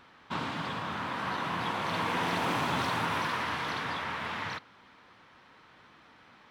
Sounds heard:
car passing by, traffic noise and roadway noise, car, motor vehicle (road), vehicle